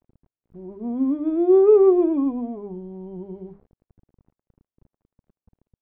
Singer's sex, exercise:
male, scales